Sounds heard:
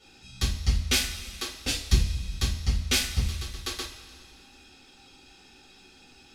drum kit, percussion, musical instrument, music